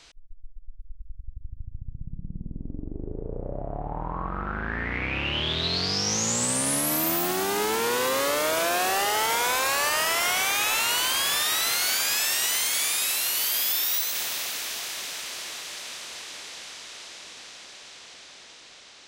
Riser Pitched 04b
Riser made with Massive in Reaper. Eight bars long.
dance, edm, percussion, synth, techno, trance